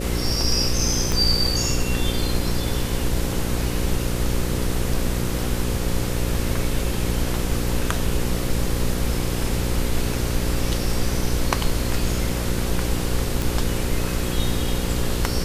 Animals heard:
Black-throated Green Warbler, Hermit Thrush